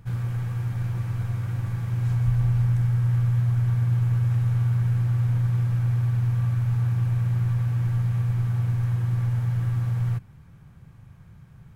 short audio file of a ambience inside a large warehouse taken in the early hours of the morning